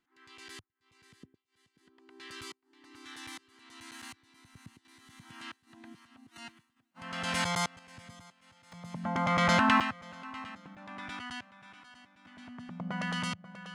Oblong - FUNX STEM
I think this is a side chain out put I did this with a Yamaha Motif keyed off a un known BPM beat. Maybe 120 or 140.